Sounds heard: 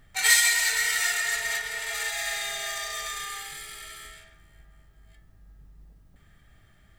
screech